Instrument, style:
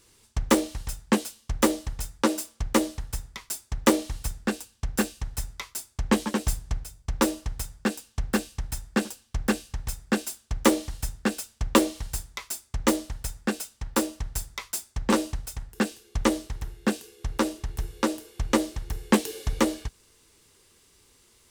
drum kit, rock